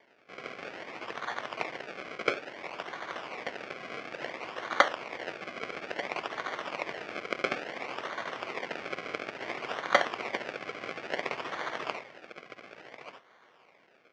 spinning wheel (kolovrat)
pedal, spinning, wheel, old